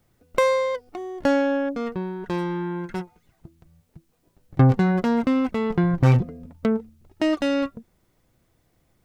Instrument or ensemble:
acoustic guitar